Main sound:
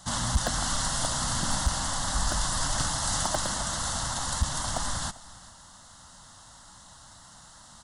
rain